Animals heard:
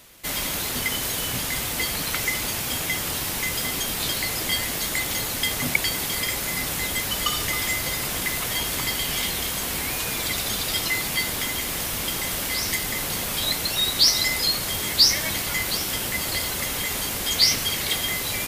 Baglafecht Weaver